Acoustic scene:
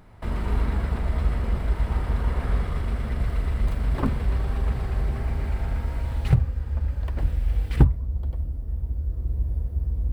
car